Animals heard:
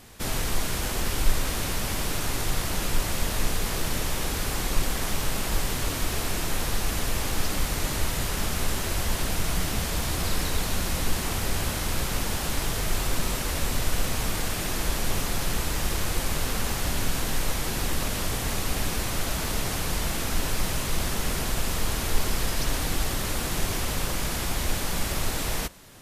Red-breasted Nuthatch